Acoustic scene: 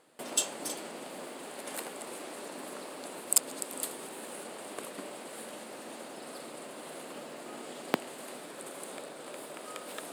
residential area